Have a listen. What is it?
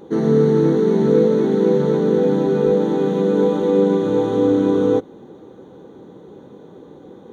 Residential School Underscore
A sound cue I designed with a Euphoria Synth Pad from Garageband on my MacBook Pro. Track used to underscore a powerful scene between 2 residential school survivors for the theatre production called 'Nicimos: The Last Rez Christmas Story'. The play ran from Nov. 24 to Dec. 19, 2014.